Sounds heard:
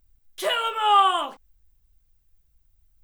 shout, human voice